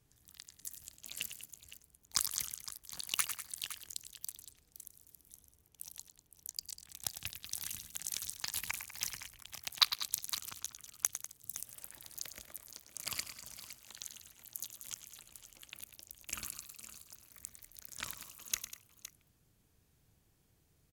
Guck, Slime, slippery Jelly slowly kneading squeezing with Hands, some Bubbles
Slime, Guck, Jelly